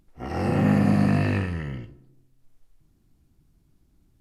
roar passive aggressive
Recording of a roar used in a computer game for a monster. This is the in between version of three alternating sounds. This one is more like "I know you are here and I'm ready to eat you, but if you leave now, it's ok too". Recorded with a Sony PCM M-10 for the Global Game Jam 2015.
computer-game, effect, game, monster, passive-aggressive, roar, sfx, video-game